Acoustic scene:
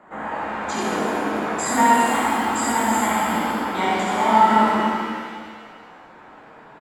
subway station